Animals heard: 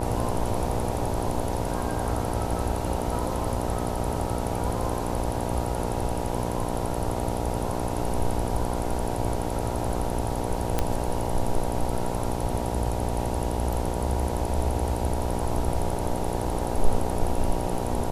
Canada Goose